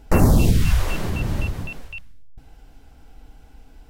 missile launch 2
White noise manipulated until it sounds like a rocket or missile being launched.
exhaust, missile, rocket